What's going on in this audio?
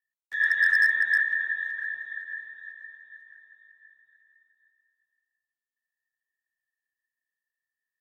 Strange Experimental Sound
So, I was messing around with Audacity and made this little sound. I used a sound of me screaming (trimmed) and I messed up with the effects then KAPOW! It's here! XD
I really had no idea what is this but let's say it was some sort of laser though.
Created with Audacity.
strange, abstract, futuristic, cosmic, effect, sound, laser